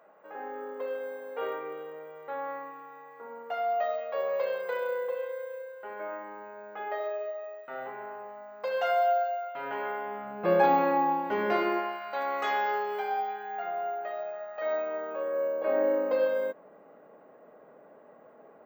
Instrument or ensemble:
solo piano